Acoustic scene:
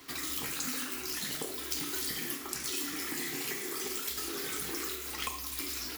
restroom